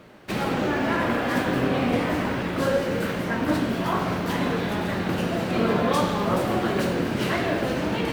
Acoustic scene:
subway station